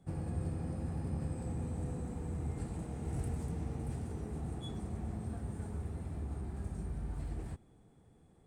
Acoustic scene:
bus